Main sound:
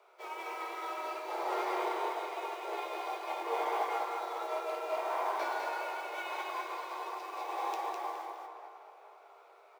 mosquito